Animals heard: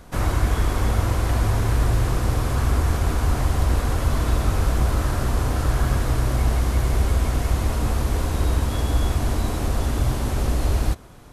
Black-capped Chickadee